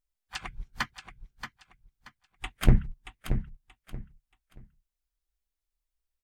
Foley Opening & Closing Bedroom Door
bedroom, camera, can, car, common, door, film, foley, foot, garage, house, household, jump, kodak, light, step, switch, trash, trash-can